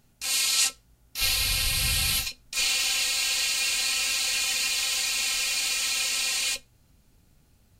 steam pipe 1
i needed some steam pipe sounds could not find them so I made them up. h4n
air, fx, steam